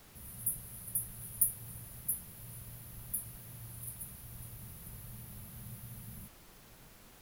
What I thought was aluminum but turned out to be plastic packaging container from the slats in the legendary vertical blinds as a .177 caliber steel ball bearing passing through it from around 30 feet away recorded with a Samson USB microphone direct to cool edit on the laptop.